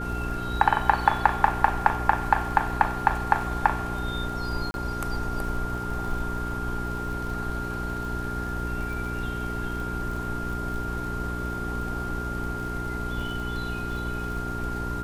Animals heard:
Hermit Thrush, Yellow-bellied Sapsucker